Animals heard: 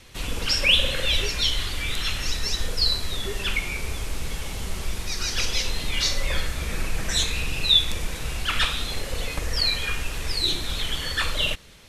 Hawaii Amakihi